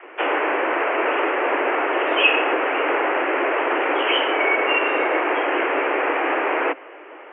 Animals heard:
Hermit Thrush, Red-eyed Vireo